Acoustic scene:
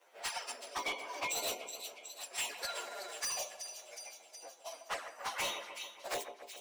kitchen